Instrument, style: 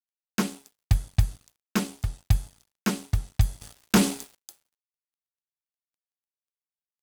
drum kit, rock